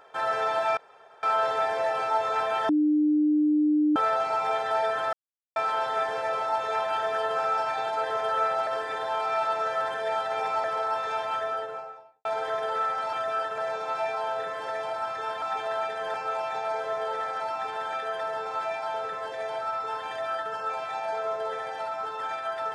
A layering of 100 piano mayor C-chords appregio.
100, appreggio, keyboard, mayor, piano